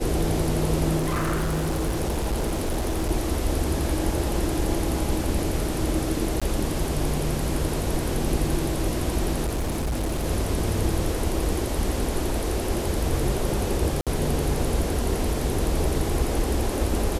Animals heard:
Red-bellied Woodpecker